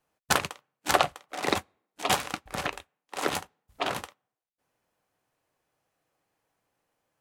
GASP Footsteps Crunchy
Sound FX for an actor moving on outdoor terrain.
Environment, Footsteps, FX, NPC